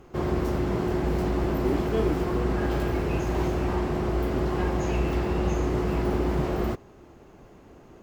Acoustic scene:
subway